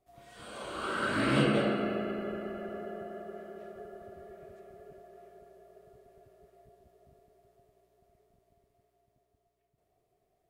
CD STAND OF DOOM 073
The CD stand is approximately 5'6" / 167cm tall and made of angled sheet metal with horizontal slots all the way up for holding the discs. As such it has an amazing resonance which we have frequently employed as an impromptu reverb. The source was captured with a contact mic (made from an old Audio Technica wireless headset) through the NPNG preamp and into Pro Tools via Frontier Design Group converters. Final edits were performed in Cool Edit Pro. The objects used included hands, a mobile 'phone vibrating alert, a ping-pong ball, a pocket knife, plastic cups and others. These sounds are psychedelic, bizarre, unearthly tones with a certain dreamlike quality. Are they roaring monsters or an old ship breaking up as it sinks? Industrial impacts or a grand piano in agony? You decide! Maybe use them as the strangest impulse-responses ever.
alert, audio, big, compact, converters, dreamlike, echo, edit, frontier, group, hands, huge, impact